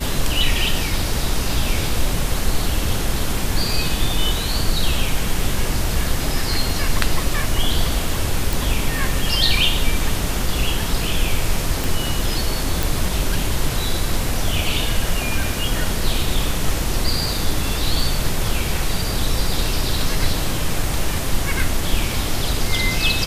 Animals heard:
Blue-headed Vireo, Eastern Wood pewee, Hermit Thrush, Ovenbird, Red-eyed Vireo, White-breasted Nuthatch